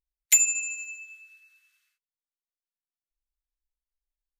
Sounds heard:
bicycle bell, alarm, bicycle, vehicle, bell